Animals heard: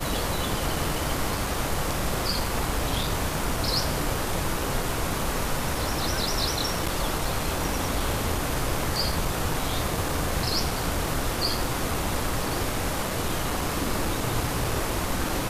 Dusky Flycatcher, MacGillivray's Warbler